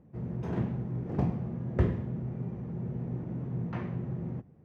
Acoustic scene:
cafe